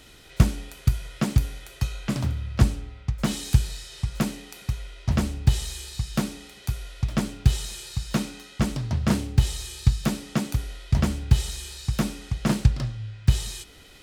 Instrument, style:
drum kit, jazz